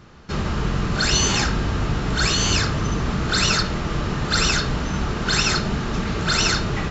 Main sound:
slide rail